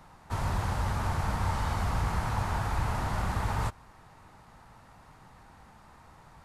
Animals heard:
Gray Catbird